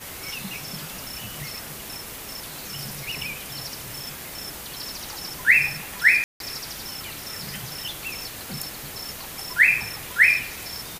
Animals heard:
Slate-colored Boubou